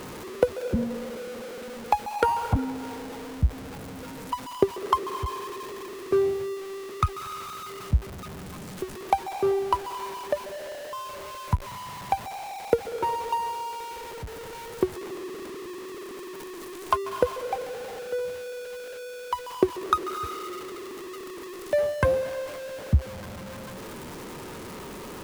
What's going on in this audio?
make me a song 1 50 bpm
long fractal melodic percussive phrase
1, make, song